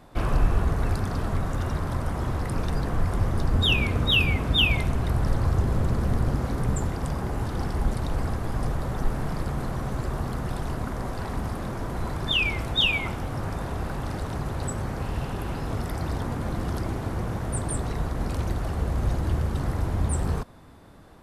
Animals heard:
Tufted Titmouse